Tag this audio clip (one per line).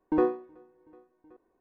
application
bleep
blip
bootup
click
clicks
desktop
effect
event
game
intro
intros
sfx
sound
startup